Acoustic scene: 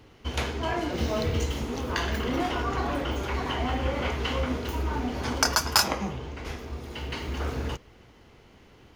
restaurant